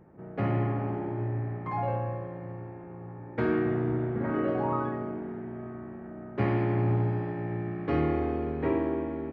Emotional Piano 003 (D#m-80)
Emotional Piano 003 Key: D#m - BPM 80
Chord, Cinematic, Emotional, Film, Hollywood, Loop, Movie, Piano, Progression